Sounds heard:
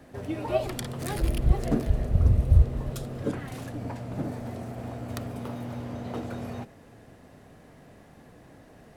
microwave oven, domestic sounds and home sounds